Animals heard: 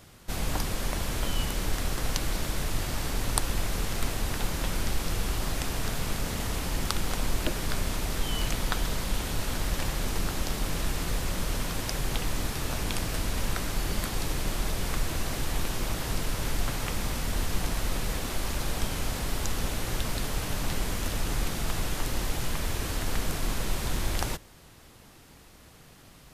Hermit Thrush